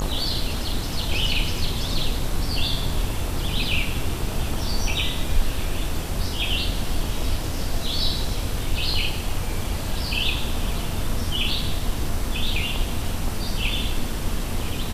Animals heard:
Ovenbird, Red-eyed Vireo